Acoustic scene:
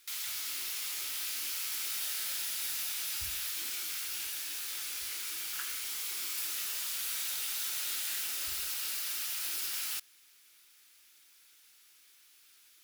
restroom